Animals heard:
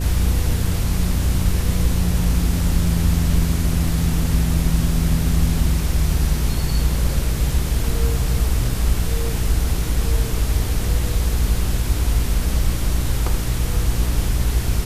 Black-throated Green Warbler